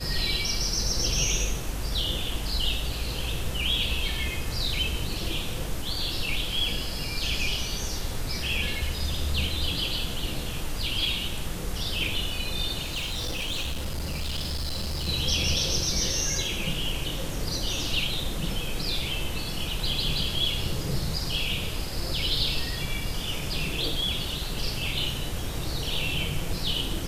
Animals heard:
Black-throated Blue Warbler, Chestnut-sided Warbler, Pine Warbler, Red-eyed Vireo, Wood Thrush